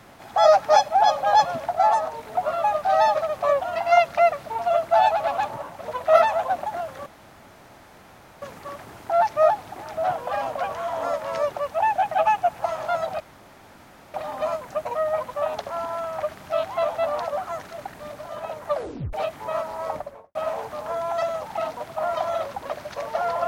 Group of Whooper Swans (Cygnus cygnus) calling on the field with some water splashing.
Recorded with Tascam DR-100 internal mics in Finland. Morning in october 2012.
swan, birds, whooper-swan